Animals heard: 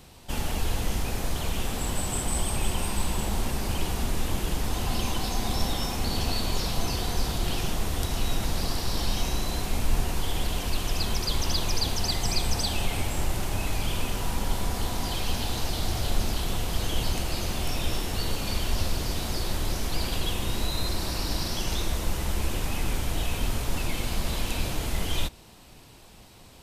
American Robin, Black-throated Blue Warbler, Blackpoll Warbler, Eastern Wood pewee, Indigo Bunting, Ovenbird, Red-eyed Vireo